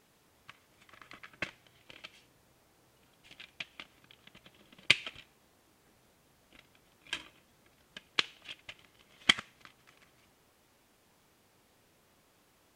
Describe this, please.
Opening a CD case
case, cd, close, compact, disc, open